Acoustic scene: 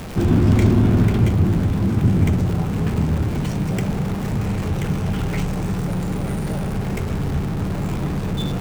bus